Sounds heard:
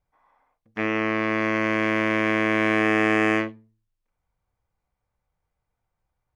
wind instrument and woodwind instrument, musical instrument, music